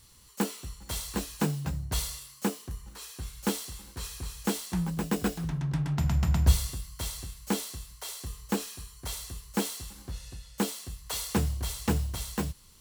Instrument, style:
drum kit, rock